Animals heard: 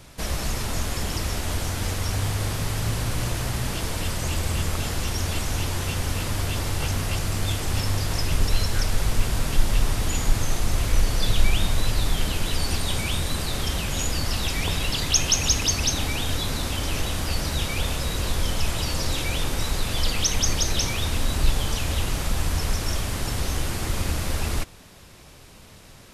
Rufous-breasted Wren